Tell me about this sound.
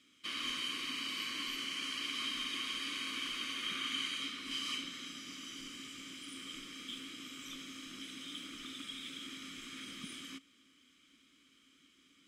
I asked my dental hygienist if I could recorder her cleaning my teeth.
I didn't manage to record the scraping tool (that hook), but I did record:
1. the cleaning tool (vibrating, high to very high pitches)
2. the polishing tool (spinning?, not so loud I think)
3. that thing that constantly sucks away saliva.
noise, pump, cleaning, saliva, machines, dentist, machine, noisy, compressor, dental, pumping, sucking, suction, dental-hygienist, teeth, buzzing, sucktion, liquid, tool, noisey, high-pitched, spinning, high-pitch, scratching, screeching, mouth